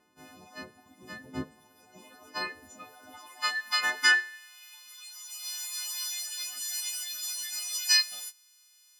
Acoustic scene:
kitchen